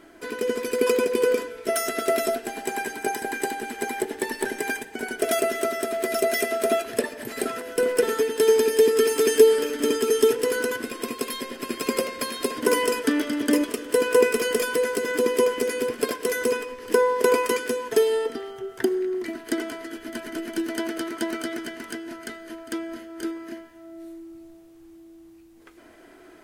Mandolin for a sad piece I used for a book on tape. I played the instrument into a high quality mono mic with a preamp, then added some reverb.